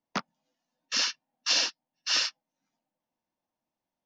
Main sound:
sniff